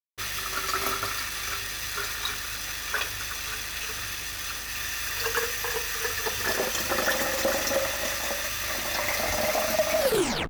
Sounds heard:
running water